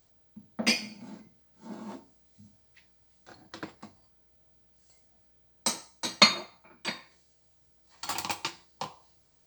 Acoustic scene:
kitchen